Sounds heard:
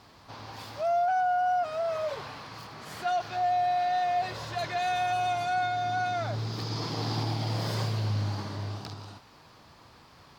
yell, shout, human voice